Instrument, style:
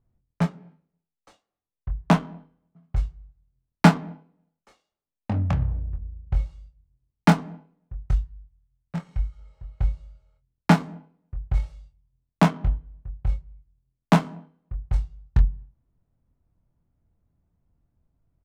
drum kit, rock